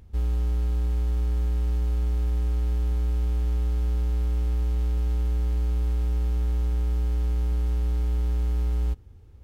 Phone transducer suction cup thing on various places on an alarm clock radio, speakers, desk lamp bulb housing, power plug, etc. Recordings taken while blinking, not blinking, changing radio station, flipping lamp on and off, etc.
buzz, electricity, electro, hum, magnetic, transducer